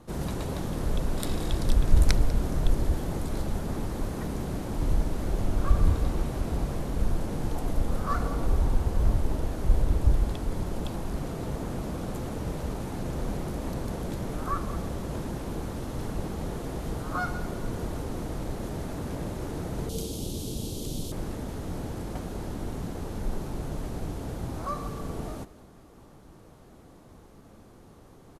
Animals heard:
Canada Goose